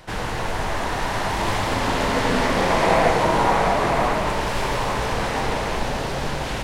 Bay Beach and Traffic Ambient Loop
Field recording roadside by an inner city bay beach. Quiet waves, regular traffic, no vocal noise.
beach, night, ocean, sea, seashore, seaside, waves